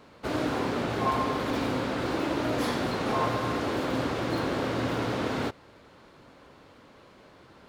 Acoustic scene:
subway station